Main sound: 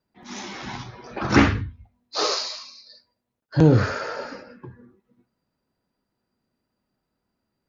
sigh